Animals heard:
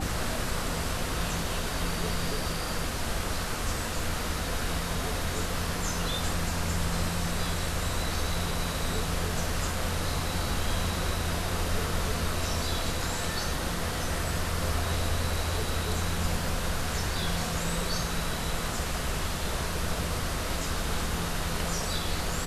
Orange-billed Nightingale-Thrush